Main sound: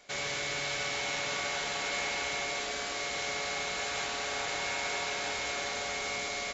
pump